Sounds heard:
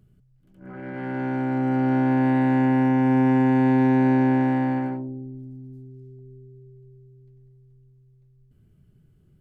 bowed string instrument, musical instrument, music